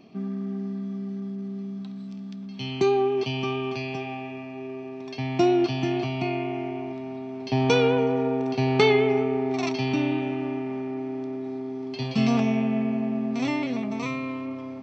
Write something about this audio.
Clean Guitar #34 - Oriental
Acoustic, Acoustic-Guitar, Ambient, Arabic, Atmosphere, Background, Calm, Chill, Cinematic, Clean, Electric, Electric-Guitar, Fantasy, Film, Guitar, Indian, Instrumental, Medieval, Melancholic, Melody, Middle-Eastern, Minimal, Mood, Movie, Music, Oriental, Slow, Solo, Solo-Guitar, Soundtrack